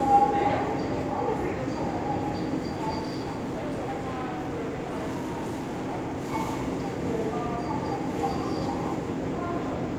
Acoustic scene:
subway station